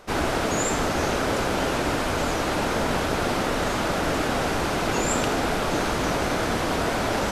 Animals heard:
Buff-throated Saltator